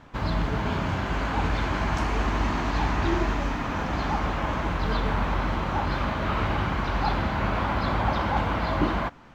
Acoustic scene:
park